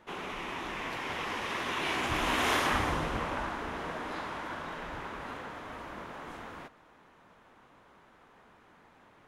0403181100 due camion e un trolley
18 mar 2004 11:00 - Walking in via del proconsolo (street in the centre of Florence, Italy).